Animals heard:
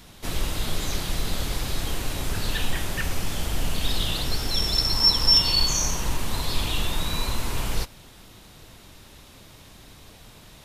American Robin, Black-throated Green Warbler, Common Yellowthroat, Eastern Wood pewee, Red-eyed Vireo